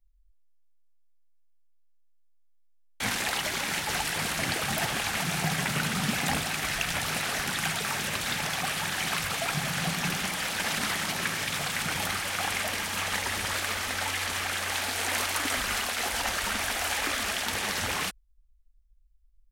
WT - fuente edrada Stereo
stereo recordings of a fountain in edrada, galicia.
galicia, water